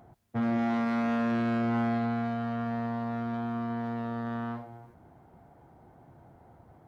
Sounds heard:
boat and water vehicle, vehicle